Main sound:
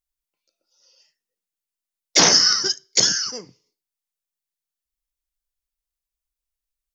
cough